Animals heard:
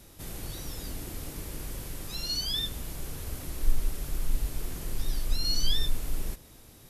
Hawaii Amakihi